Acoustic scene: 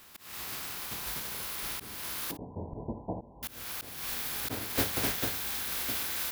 kitchen